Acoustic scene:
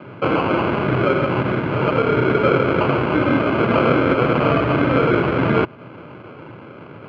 subway station